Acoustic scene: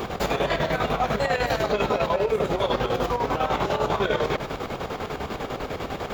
crowded indoor